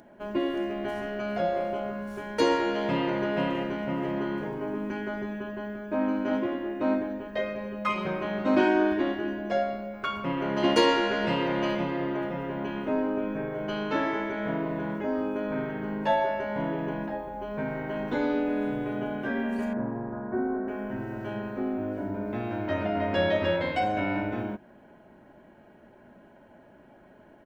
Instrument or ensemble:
solo piano